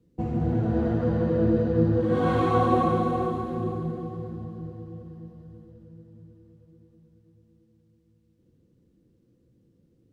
femasle voice band filtered sample "low" remix